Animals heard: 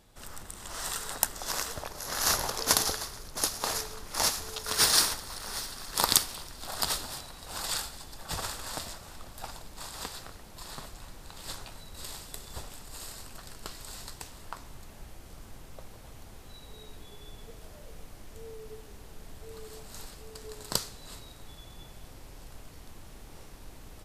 Black-capped Chickadee, Mourning Dove